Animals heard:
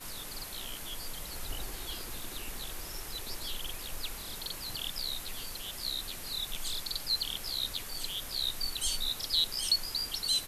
Eurasian Skylark, Hawaii Amakihi